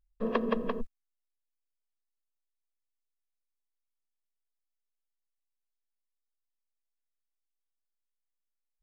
Space echo 2
percussive sound put through a Roland Space Echo
fx, delay, hit